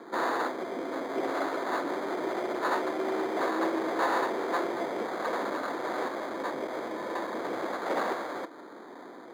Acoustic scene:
bus